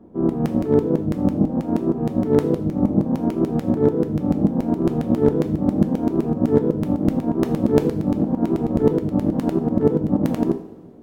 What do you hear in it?
rhodes chord fades
I recorded some chords on my Fender Rhodes into Logic and faded them. Then I took the different fade files and put them in order from short to long and back.